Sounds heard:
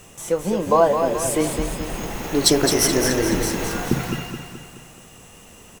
male speech and man speaking, speech, human voice